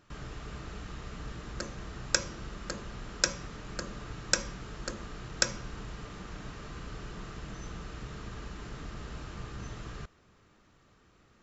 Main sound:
valve